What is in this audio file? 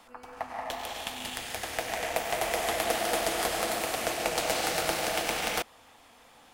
reverberacion-drum
sound,drum,dance
dance, sound-drum, percs, garbage, improvised, rubbish